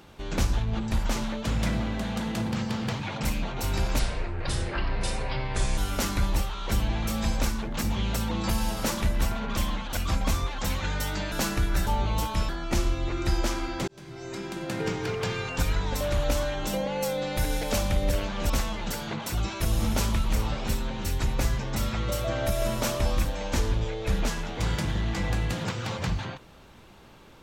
Easy Flow Rockaloop 84BPM
A short clip from one of my Original Compositions.
Equipment used: Audacity, Yamaha Synthesizer, Zoom R8 Portable Studio, Hydrogen and my gronked up brain.
BPM, Electro, Country, Music, EDM, House, Audio, Clips, Jam, 85, Blues, Beats, Rap, Keyboards, Traxis, Original, Rock, Dubstep